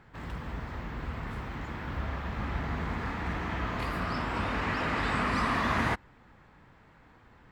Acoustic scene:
street